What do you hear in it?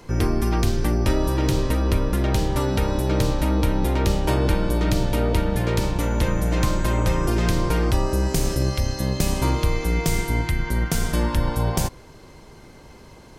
2020-04-27 Sythwave Vaporwave
Synthwave Vaporwave Dance Loop Created with Novation Peak and Korg M3
140 BPM
Key of F Minor
June 2020